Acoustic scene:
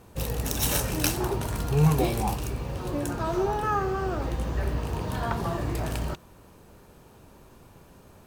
restaurant